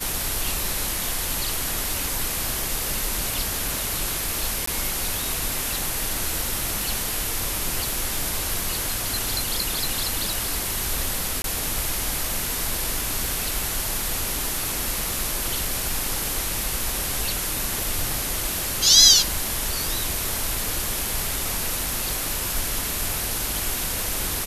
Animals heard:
Hawaii Amakihi, House Finch